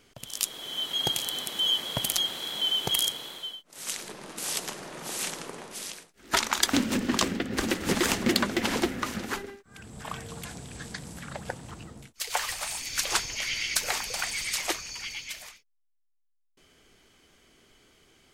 POYARD BERTRAND 2018 2019 Steps
STEPS
It’s a lot of type of walking. Behind I put different song atmosphere to create different universe in one song. The work isn't in the transformation of the different sound but more in the composition and transition.
Descriptif selon la typologie de Schaeffer
Masse : Cannelés
Timbre harmonique : Discret divers
Grain : rugueux
Allure :
Dynamique : douce et graduelle
Profil mélodique : scalair
Profil de masse : calibré
atmosphere, resist, steps, beach, ambience, forest